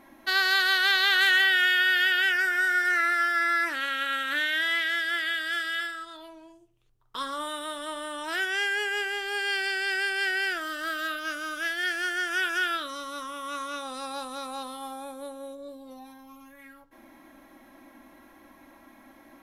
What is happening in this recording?
Deadman laying down some operatic phrases about obscure people from decades ago.
deadman, male, vocal